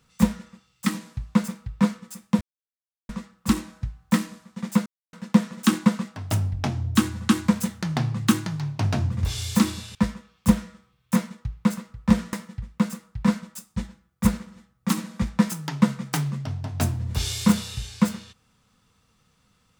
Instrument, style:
drum kit, neworleans